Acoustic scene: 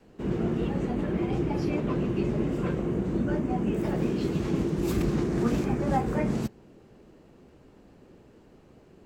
subway